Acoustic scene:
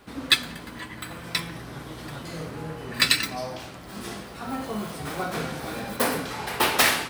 crowded indoor